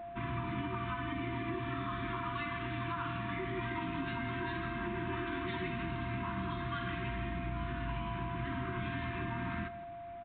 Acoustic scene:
crowded indoor